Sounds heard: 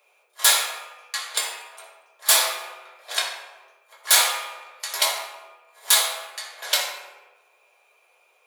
tools